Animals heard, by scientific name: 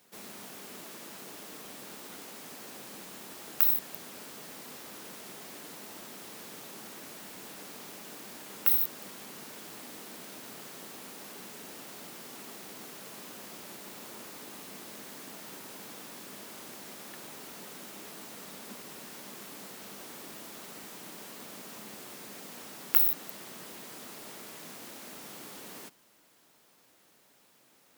Isophya modestior